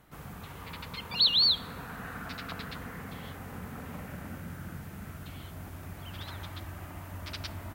evening ambiance in scrub near Donana National Park, S Spain, including a car passing along a dirt trail and calls from several bird species (Crested Lark, Bee-eater, Warblers, etc). Decoded to mid-side stereo with free VST Voxengo plugin, unedited otherwise